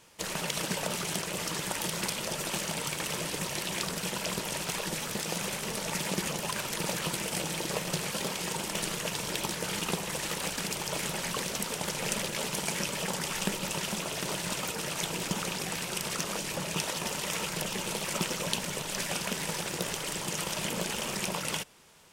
Leak in Dam
dam, creek, leak, river, water, stream, drain, outdoor